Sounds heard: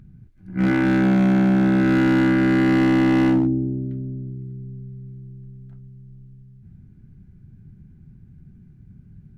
bowed string instrument, musical instrument, music